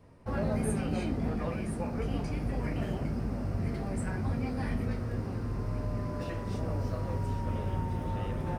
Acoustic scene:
subway